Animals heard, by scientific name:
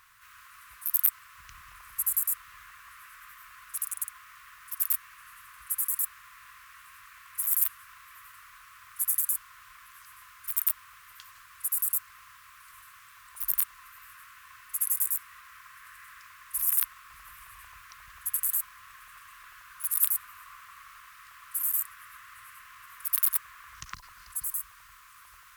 Pholidoptera griseoaptera